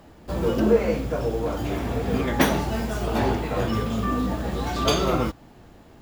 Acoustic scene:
restaurant